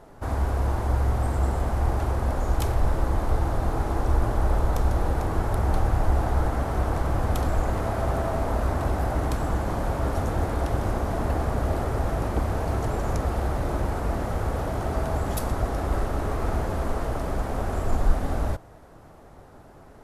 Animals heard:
Black-capped Chickadee